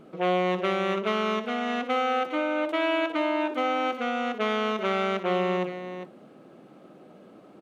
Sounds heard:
wind instrument and woodwind instrument, musical instrument, music